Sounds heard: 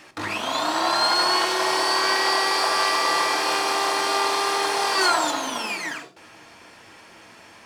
domestic sounds and home sounds